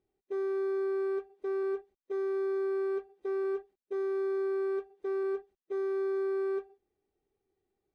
Car Honk MUS 152
horn, car-horn, beep, mus152, car-honk, car, honk